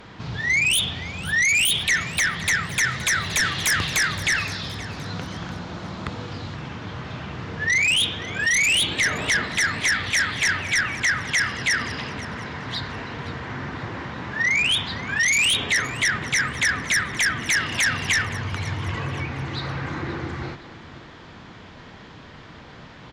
Whistling Bird backyard
Early afternoon field recording
field-recording, whistling, Bird